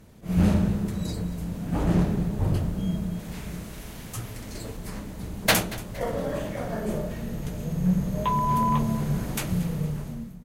sound of a lift moving between floors
elevator, lift, move